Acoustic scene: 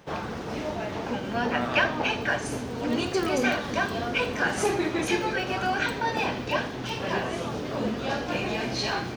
subway station